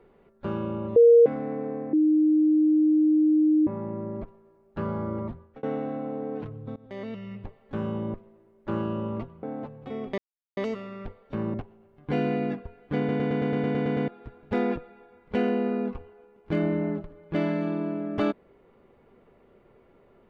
This is electroguitar instrumental composition, record through Cubace, where i played syncopation seventh-chords in clean tone whith using reverb (Electro-Harmonix holy grail plus) guitar pedal. Record in Cubase, through "presonus inspire 1394". Melodic.
Chords, clean, echo, electric-guitar, electroguitar, experimental, Jazz, melodic, melodical, music, reverb, reverberation, sample, seventh-chords, song, syncopation, tune